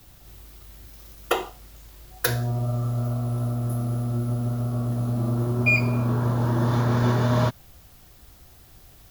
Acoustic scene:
kitchen